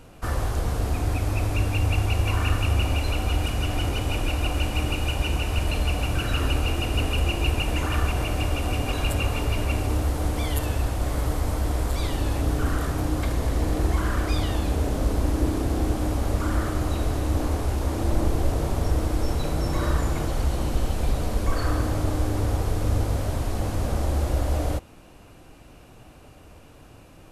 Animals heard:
American Robin, Northern Flicker, Red-bellied Woodpecker, Yellow-bellied Sapsucker